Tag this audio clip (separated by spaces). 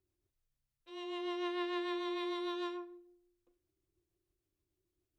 good-sounds neumann-U87 violin